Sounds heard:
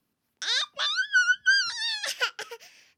speech, human voice